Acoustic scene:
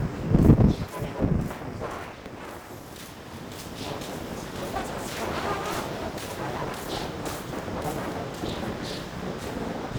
residential area